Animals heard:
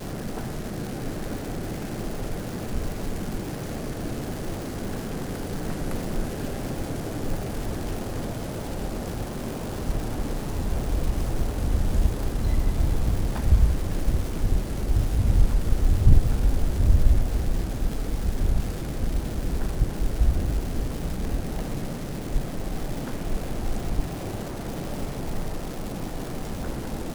unidentified bird